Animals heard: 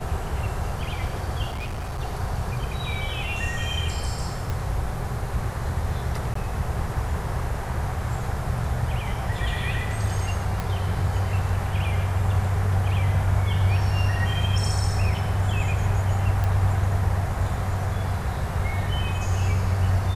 American Robin, Wood Thrush